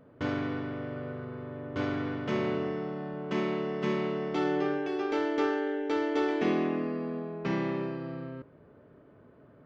On Rd piano loop 2 NO FX
16-bars, On-Rd, On-Road, chords, no-fx, no-mix, piano